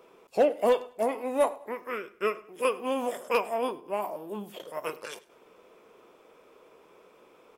Me choking on my hand